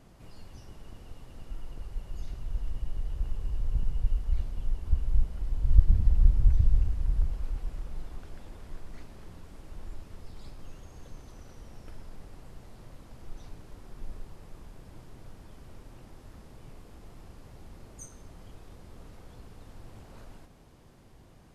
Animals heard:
Black-headed Saltator, Rufous-tailed Hummingbird